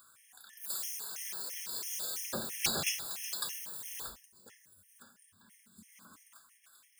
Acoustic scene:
kitchen